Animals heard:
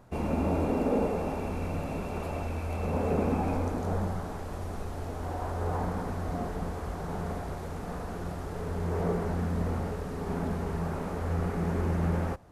Northern Flicker